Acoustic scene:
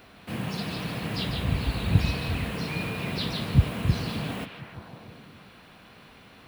park